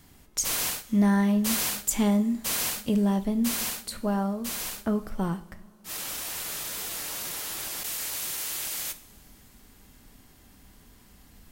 5th-order Ambisonics Clock Test (voice + white noise)
This is a synthesised 5th order Ambisonics test file. The exchange format is: SN3D normalisation with ACN channel order.
A recorded voice says each hour clockwise in the respective positions as if the listener is located in the center of a huge horizontal clock, and looking at the location of the hour number 12. A white noise follows each spoken word, and four additional noise signals are played in four positions near to the top of the sphere.
This test audio uses sounds from the pack "Numbers 0-20" by tim.kahn
This test audio was generated using Ambiscaper by andresperezlopez
Voice, Spatial, 3D-sound, Ambisonic, Noise, Testing, HOA, 3D, Clock, Check, Processed, Test, Ambisonics